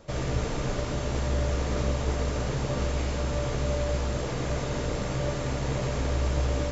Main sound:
fan